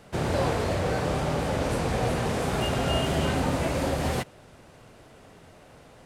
Medellin Metro Outside Walla Quad
Walla from outside of a Medellin's metro station Quad. Recorded with Zoom H3-VR.
Ambience, Crowd, Metro-Outside, Subway, Waiting-Subway, Walla